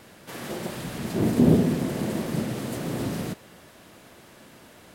Thunderstorm, heavy rain, city, street, occasional cars passing by
atmos, rain, traffic, city, storm, ambience, thunder, lightning, ambient, street, thunderstorm, weather, field-recording, nature